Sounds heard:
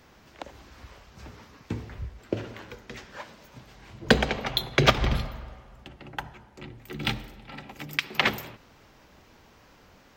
door open close, footsteps, keychain